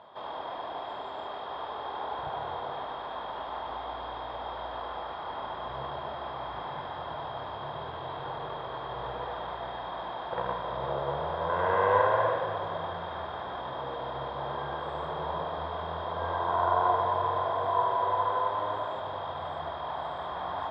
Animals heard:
Cedar Waxwing